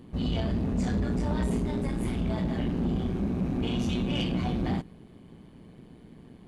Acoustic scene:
subway